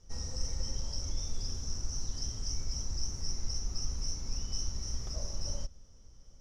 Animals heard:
Black-faced Antthrush, Bluish-fronted Jacamar, Piratic Flycatcher, unidentified bird